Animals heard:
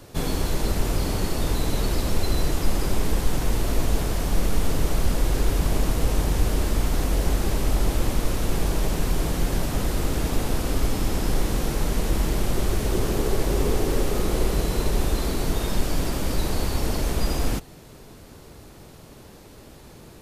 Black-throated Green Warbler, Winter Wren